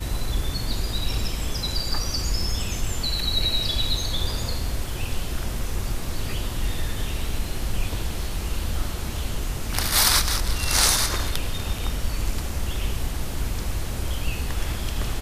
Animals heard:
Eastern Wood pewee, Hermit Thrush, Red-eyed Vireo, Winter Wren